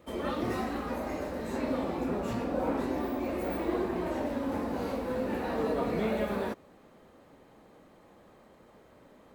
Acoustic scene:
crowded indoor